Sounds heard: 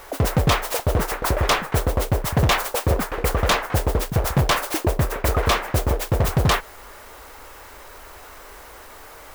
drum kit, percussion, musical instrument, music